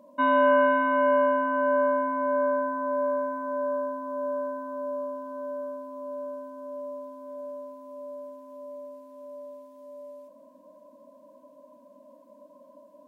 Singing Bowl Male Frequency
Tibetan singing bowl struck with soft mallet to sound male frequency.
Low cut for ya n all.
Rode NTK mic as per usual.
Namaste!
bell, bowl, buddhist, fx, meditate, meditation, monk, ohm, overtone, sine, sing, singing, tibetan, undertone, yoga